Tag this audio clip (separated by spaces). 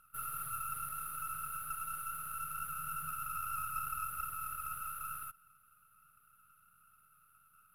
electronic experimental sound-art